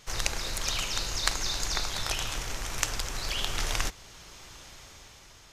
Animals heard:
Ovenbird, Red-eyed Vireo